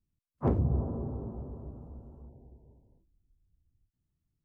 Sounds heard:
explosion